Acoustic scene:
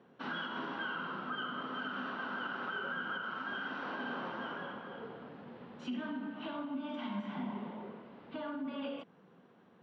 subway station